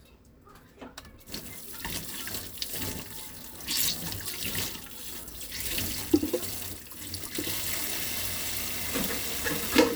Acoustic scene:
kitchen